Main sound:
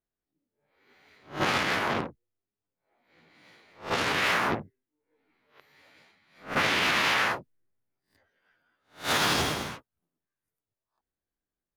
sigh